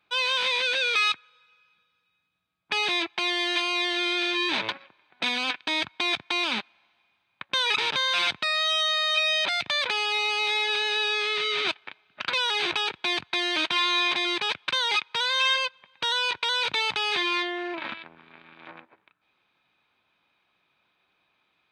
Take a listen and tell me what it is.
CTCC FUZZ 01
Guitar fuzz loops of improvised takes.
100, fm, fuzz, guitar